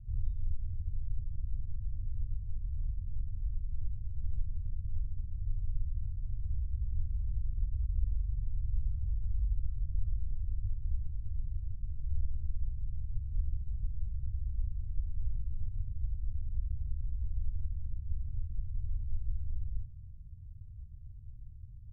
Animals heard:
American Crow, Blue Jay, Ovenbird, Red-eyed Vireo